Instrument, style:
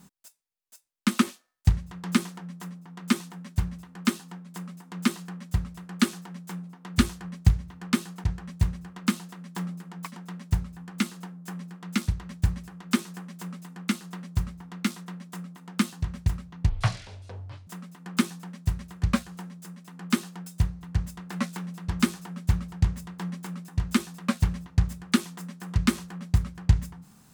drum kit, rock